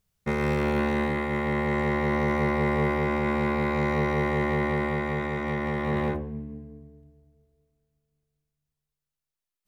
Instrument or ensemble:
cello